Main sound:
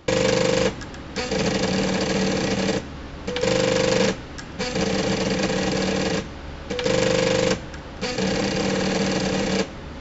slide rail